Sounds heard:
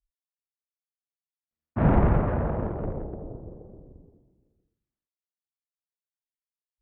thunder, thunderstorm